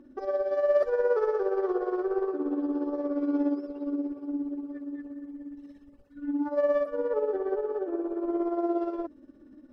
FLUTE intro
I play the flute with an applied echo. A short, melancholy melody could be used as an intro or outro.